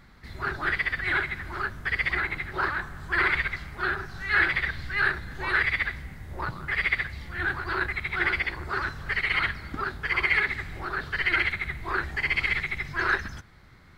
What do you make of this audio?
Croaking frogs or toads. Swamp in the city park.
Recorded: 2015-06-25
Recorder: Tascam DR-40
frog, croaking, toad, croak, swamp, frogs, toads, pond